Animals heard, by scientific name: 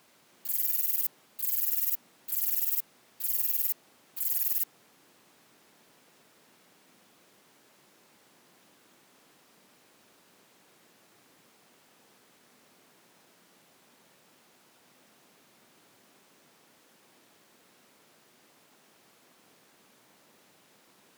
Rhacocleis lithoscirtetes